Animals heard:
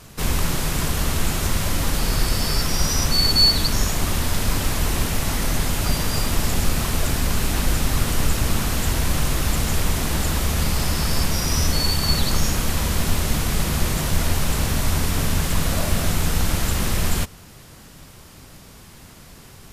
Black-throated Green Warbler